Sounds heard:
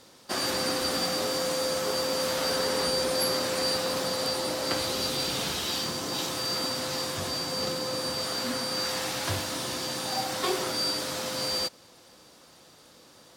vacuum cleaner